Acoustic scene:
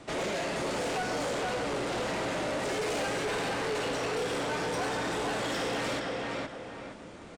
restaurant